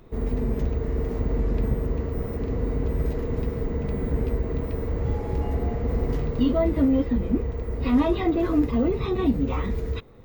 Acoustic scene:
bus